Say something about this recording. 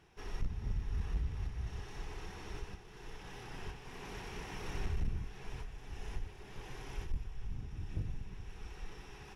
Large droning sound, from a water filtration system.
drone, industrial, machinery